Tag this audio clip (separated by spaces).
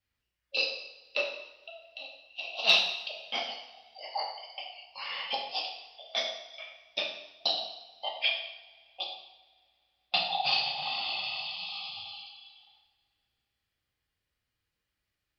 choking man strangulation